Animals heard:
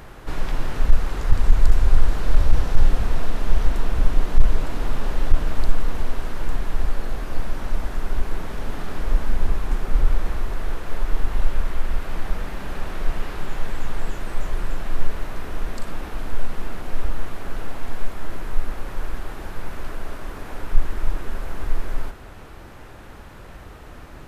Blackburnian Warbler